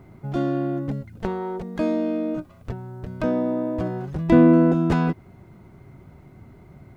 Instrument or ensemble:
acoustic guitar